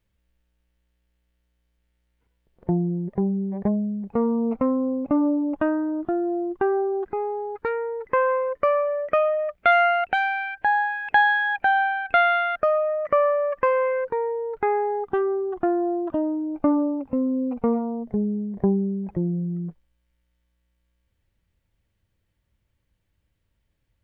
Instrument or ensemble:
electric guitar